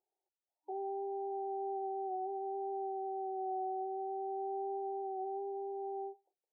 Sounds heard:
trumpet, brass instrument, musical instrument, music